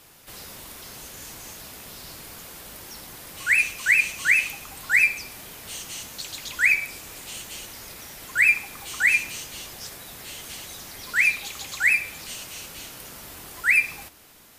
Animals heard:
Rattling Cisticola, Slate-colored Boubou